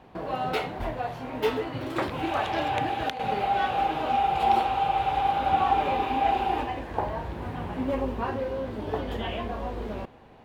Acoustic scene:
cafe